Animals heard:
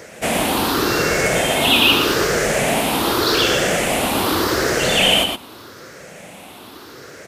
Hermit Thrush, Red-eyed Vireo